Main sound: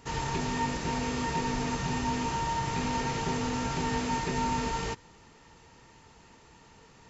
slide rail